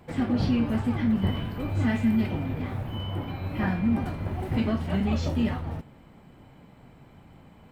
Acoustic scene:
bus